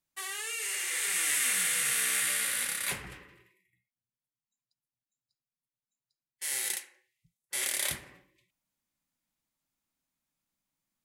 squeaky door hinge open and close 2
This is from my security screen door before applying lubricant to get rid of the creak/squeak. I used my Zoom H2n and then removed the ambient noises with Adobe Audition.
creak, creaking, creaky-door, metal-screen-door, squeak, squeaking, squeaky-door